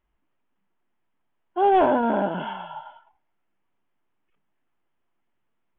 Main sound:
sigh